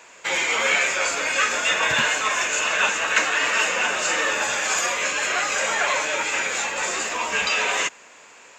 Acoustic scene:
crowded indoor